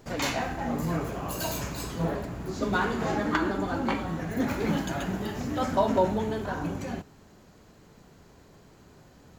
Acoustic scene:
restaurant